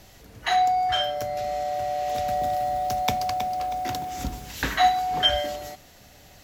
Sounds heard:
bell ringing, footsteps, keyboard typing